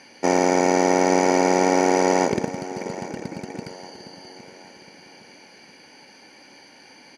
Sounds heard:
drill, power tool, tools